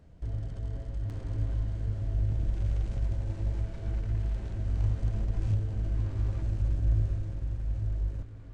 dark rising and falling pitched pad combined with a bit of hiss toward
the end of the loop; 2 bars; made with Native Instruments Reaktor and Adobe Audition
sustained, electronic, pad, 2-bar, industrial, noise, sound-design, loop, hiss, ambient